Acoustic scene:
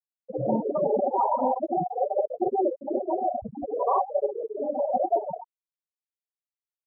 cafe